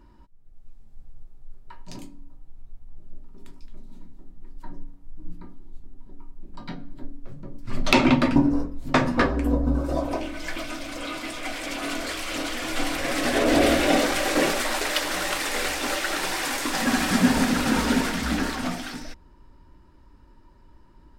Old Toilet Chain pull Flush
This is the flushing sound of a old chain pull toilet.
Chain, cistern, drain, empty, flush, flushing, gurgle, jet, liquid, Loo, Old, pressure, Pull, splash, toilet, toilette, water, wc